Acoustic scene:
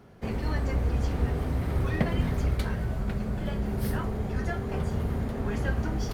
bus